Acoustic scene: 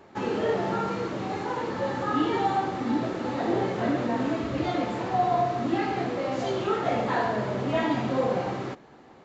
crowded indoor